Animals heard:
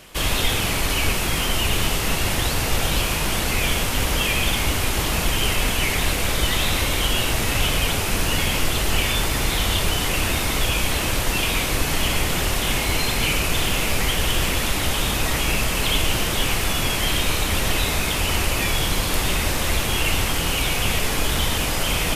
American Robin